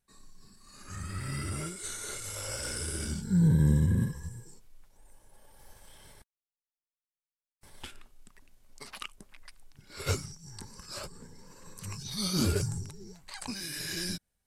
a single Zombie roaring, drooling, eating, making noise
Zombie isst, schmatzt, stöhnt, brüllt